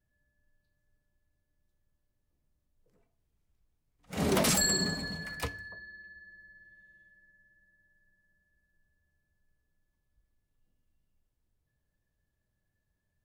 cash register old antique open close drawer with bell ring various combinations
antique, bell, cash, close, drawer, old, open, register, ring